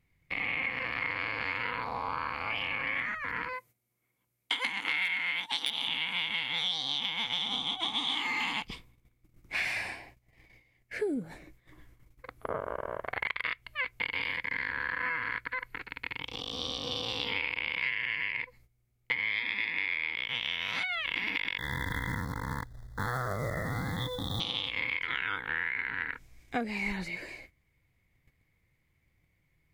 insects chirp
Chirping squeaks made for monster baby wasps. General chirps, and some distressed squeaks.
creature, insect, monster, chirp, bug